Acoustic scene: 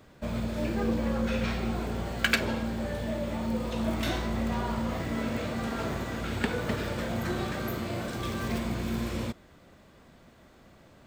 restaurant